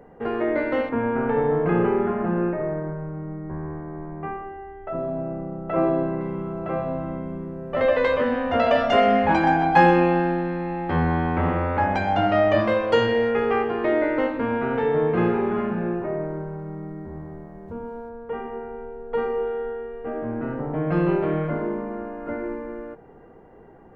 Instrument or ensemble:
solo piano